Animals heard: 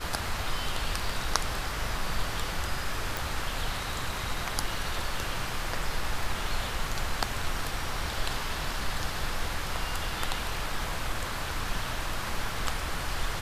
Winter Wren